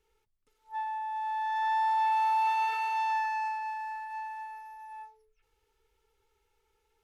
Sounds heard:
wind instrument and woodwind instrument, musical instrument, music